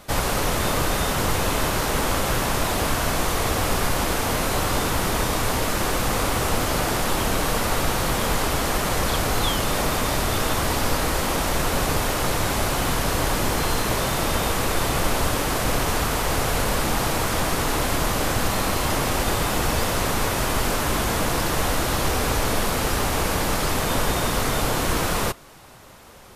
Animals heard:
Mountain Chickadee